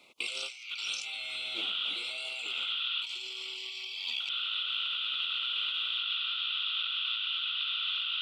A USB robotic arm moving